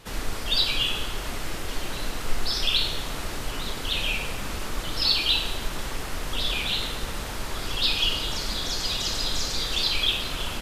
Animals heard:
Ovenbird, Red-eyed Vireo